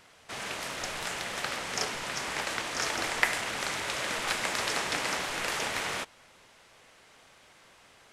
A brief but intense hail storm comes over my apartment and then goes on its way.Recorded with Zoom H4 on-board mics.